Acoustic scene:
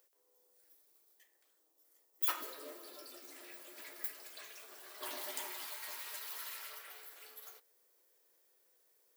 restroom